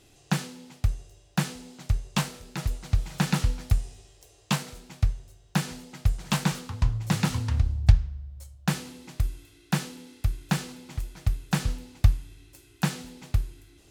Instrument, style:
drum kit, funk